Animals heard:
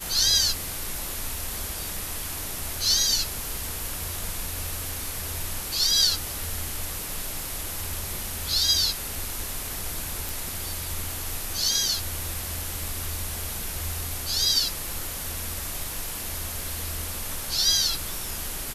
Hawaii Amakihi